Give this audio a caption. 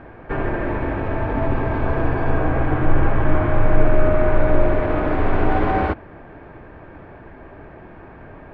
All Dark
Ambient file for something that makes you uneasy, on edge.
There's something around or near you that might cause a problem. It's something you can't put your finger on but the general weirdness of where you're at gives you the willies.
Audacity, MacBook Pro
alien, background, bizarre, dark, design, foreign, isolation, singing, unfamiliar